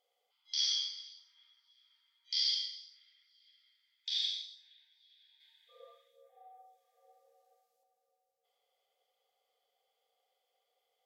Tapping of a metal slide with effects added. Recorded using a laptop mic.